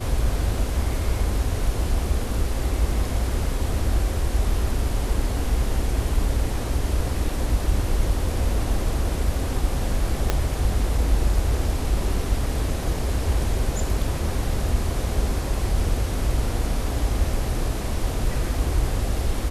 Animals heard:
Black-capped Chickadee